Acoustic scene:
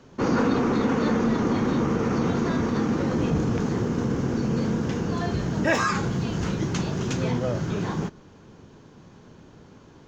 subway